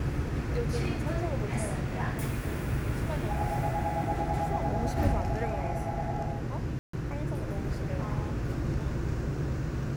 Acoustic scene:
subway